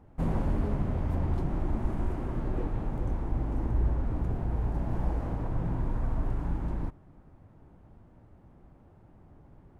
A walk through Toronto's Koreantown
A field recording in the evening of 3 Dec 2011, while walking along Bloor St W in Toronto's Koreantown. Sounds of traffic, and pedestrians.
Recorded with a Roland R05 using the unit's built-in omnidirectional stereo mikes screened with a home-made wind screen made from faux-fur.
canada, korean-quarter, toronto, urban-sounds, field-recording, city-streets, traffic-ambience